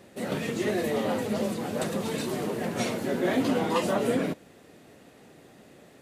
This is 4 and a half minutes of background noise from a New York City diner, including people talking, clanging plates and glasses and forks and knives and cups being cleared away by staff. Crucially, no music is playing. This means you can either use this clean, or layer in your own rights-cleared music if you're using this in a film or whatever.
Recorded in 2016 with an iPhone — don't let the recording device scare you, it sounds pretty good and certainly fine for this kind of background noise. Use it in any way you like for any purpose.
Warmly,